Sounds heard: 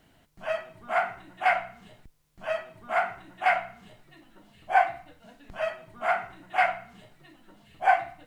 dog, domestic animals and pets, animal